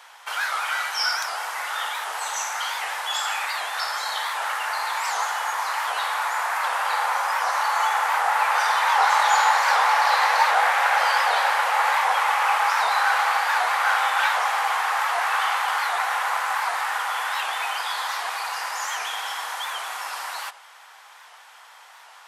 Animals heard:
American Crow, Gray Catbird, Ovenbird